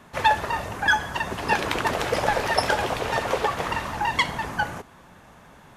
coot concert
A mono recording of a large group of coots (fulica atra) playing in water on a pond near Paris / Marne -la-Vallée. AT3031+Sharp MD-MT80
ambience, fulica-atra, mono, coot, bird, pond, field-recording